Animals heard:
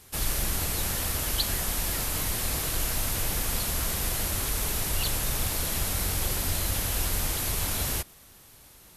House Finch